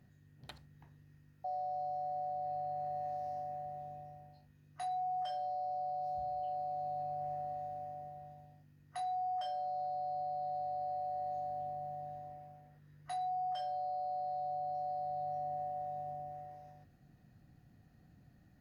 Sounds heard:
bell ringing, footsteps